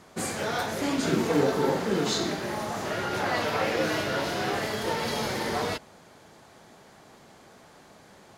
Changi Airport 1
This is just over 6 minutes of sound from Changi Airport (Termnial 1) walking around the duty-free shopping area. This is a carpeted space and one of the busiest international hubs. The 'white noise' you can hear in a few places are water-falls and water features. A few announcements can be heard along with snippets of various conversations in the crowd, these become more frequent at in the second half of the recording.
crowd, field-recording, binaural, changi-airport, singapore, terminal-1, airport, announcement